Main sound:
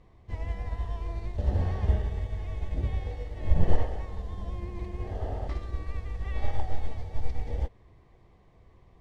mosquito